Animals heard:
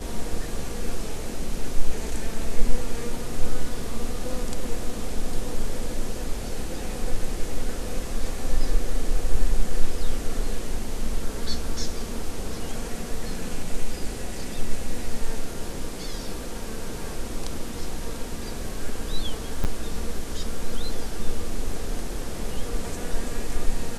Hawaii Amakihi